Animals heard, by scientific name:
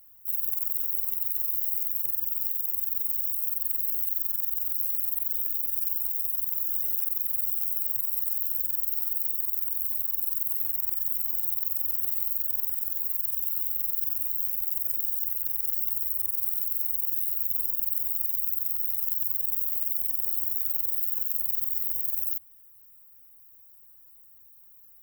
Bicolorana bicolor